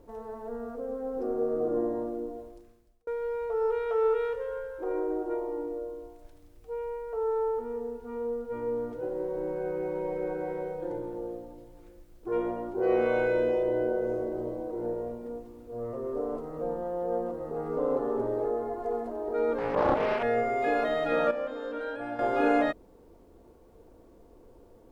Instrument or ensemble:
wind octet